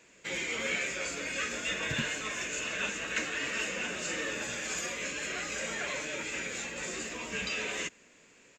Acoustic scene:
crowded indoor